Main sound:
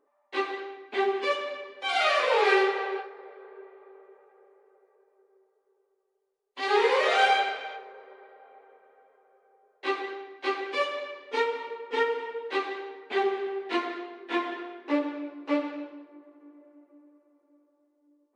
violin